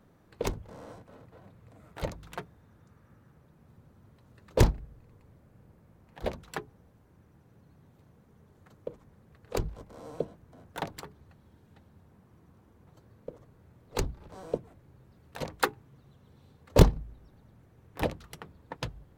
Clip featuring a Mercedes-Benz 190E-16V trunk being opened and closed. Recorded with a Rode NTG2 outside the door by about 1 foot.
benz, car, door, dynamometer, dyno, engine, mercedes, slam, vehicle, vroom